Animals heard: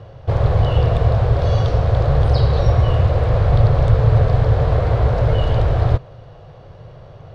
Gray Catbird